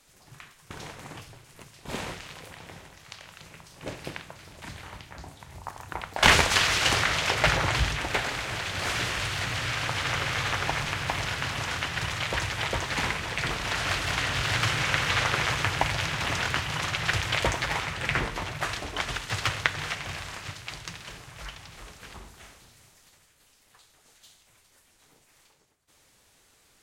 Rockfall in mine
Stereo field recording. While entering a chamber inside an abandoned lead mine, my foot dislodged a rock and started a slide amongst some spoil beneath me. Recording chain Rode NT4>FEL battery pre amp>Zoom H2 line in.
mine, field-recording, rockslide, falling, landslide, tumbling, xy, cavern